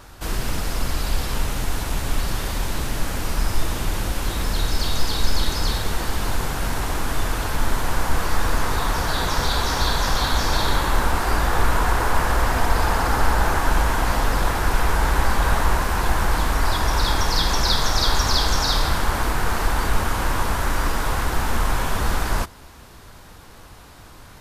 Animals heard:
Ovenbird, Pine Warbler, Red-eyed Vireo